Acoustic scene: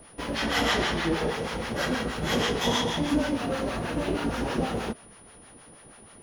restaurant